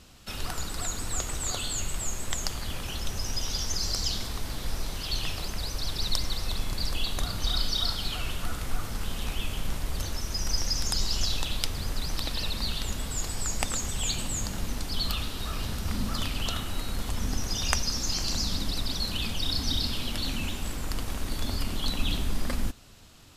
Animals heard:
American Crow, Black-and-white Warbler, Chestnut-sided Warbler, Hermit Thrush, Mourning Warbler, Red-eyed Vireo, Yellow-rumped Warbler